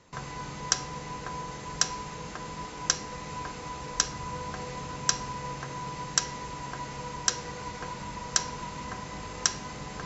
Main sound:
valve